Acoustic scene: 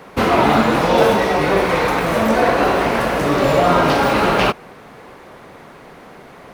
subway station